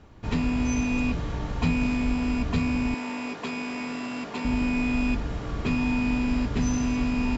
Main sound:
slide rail